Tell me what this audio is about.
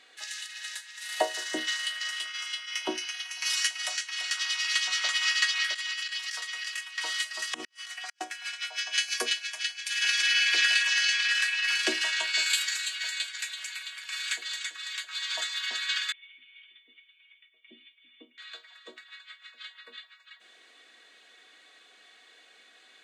guitar and vocoder
guitar passed through a vocoder with delay
guitar, chords, vocoder